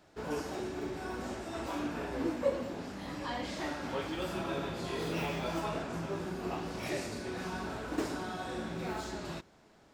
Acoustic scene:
cafe